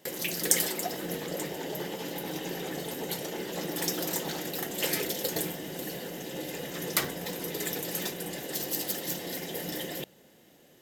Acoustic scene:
restroom